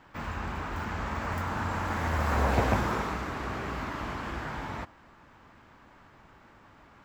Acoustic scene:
street